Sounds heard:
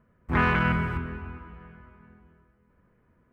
guitar, plucked string instrument, musical instrument, music